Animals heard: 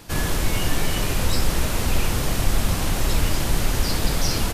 Hermit Thrush